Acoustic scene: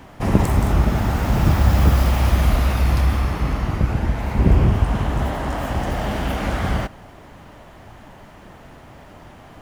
street